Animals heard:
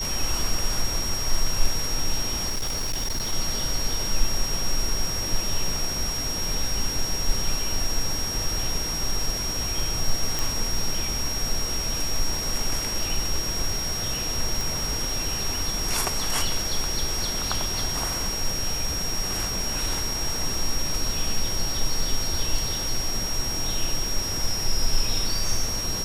Black-throated Green Warbler, Ovenbird, Red-eyed Vireo